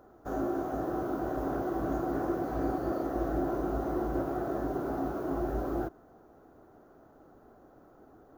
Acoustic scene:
elevator